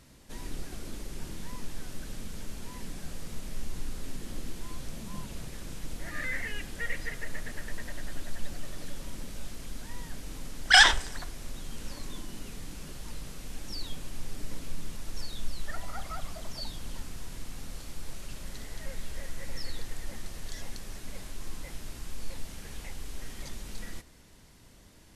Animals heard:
Erckel's Francolin, Warbling White-eye, Wild Turkey